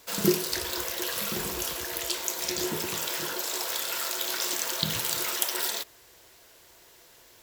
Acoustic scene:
restroom